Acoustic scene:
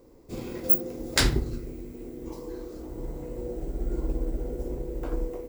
elevator